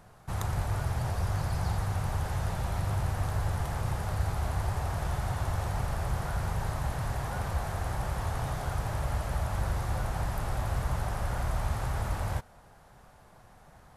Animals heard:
American Crow